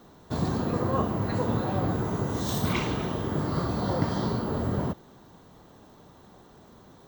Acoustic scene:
park